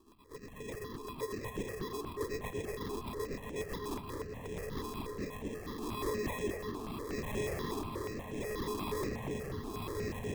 Designed Sci-Fi Atmospheres - Harmonic - 015
A collection of free sounds from the sound library "Designed Atmospheres".
electricity, spaceship, soundscape, sci-fi, pad, fx, power, sfx, drone, noise, transition, effect, processed, ambience